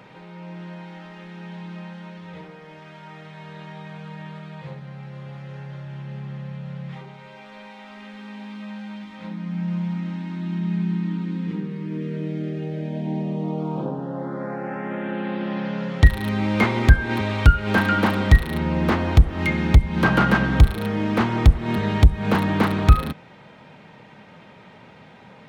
Happy Hip Hop Beat
background, beat, drum-loop, groovy, happy, hip-hop, hopeful, lo-fi, lofi, loop, loops, music, quantized, song, strings, vintage, vinyl